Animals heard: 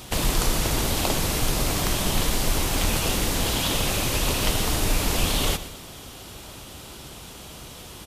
Red-eyed Vireo